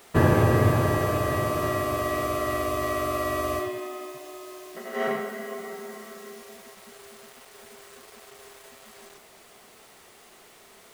A wacom-tablet live improvisation of a spectral-analysis of single piano notes/noises (as found in my noisepiano-samplepack)
electronic, atmo, kyma, piano, tablet, wacom, live, noise, horndt, blips, blip, marcus, spectral-analysis, improvisation, atmosphere, sound, random